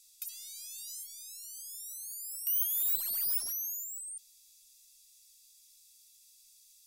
high frequencies G#3
This sample is part of the "K5005 multisample 20 high frequencies"
sample pack. It is a multisample to import into your favorite sampler.
It is a very experimental sound with mainly high frequencies, very
weird. In the sample pack there are 16 samples evenly spread across 5
octaves (C1 till C6). The note in the sample name (C, E or G#) does
indicate the pitch of the sound. The sound was created with the K5005
ensemble from the user library of Reaktor. After that normalizing and fades were applied within Cubase SX.
weird, experimental, reaktor, multisample